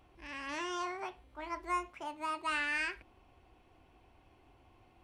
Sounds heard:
speech, human voice